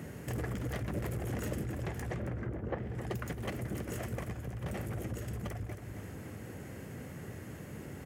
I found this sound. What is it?
Chain driven conveyor system loop. Made of bike chain, mechanics' crawler/creeper, and shaking/bouncing VHS tape.
Recorded with Zoom H5 with XY capsule & Oktava MC-012
conveyor, factory, industrial, loop, machinery, noise, plant, rollers